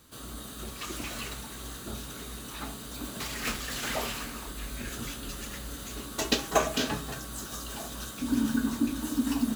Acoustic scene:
kitchen